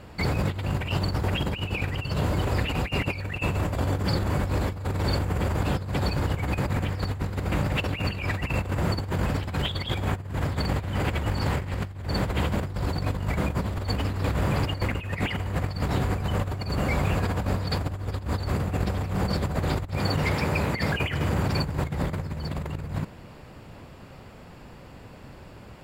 It is 5 am. I need some birdsounds for the project I work on. But the city is so loud. I only can do it very early in the morning. the background noise is due to the 1 million airconditioning machines in Abu Dhabi.